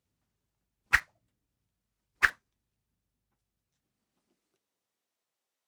a serie of three WOOSH
wooshes, hd, hires, fouet, woosh